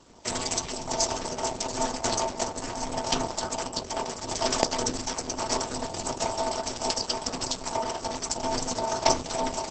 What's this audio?
Rain in Drain Pipe Gutter 4
drops, water, rain, weather, drainpipe, drip, dripping, gutter, raindrops, drips, raining, wet, drain